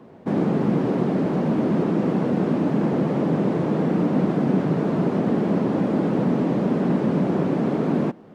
A flight noise generated from white noise.